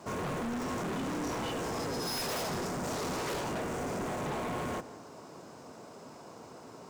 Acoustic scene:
subway